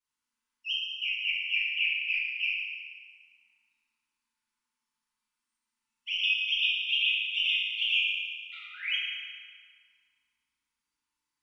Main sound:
bird chirp